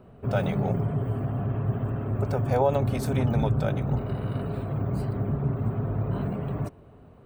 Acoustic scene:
car